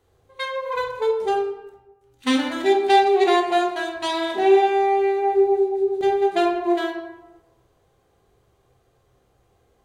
Cuban Style Saxophone Loop
A few samples of a saxophone from Logic Pro X I made into one loop. Good for jazz or lo-fi.